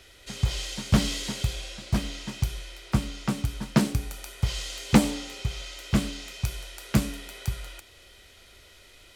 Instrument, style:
drum kit, rock